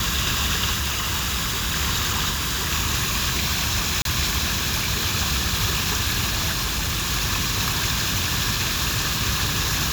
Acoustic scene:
park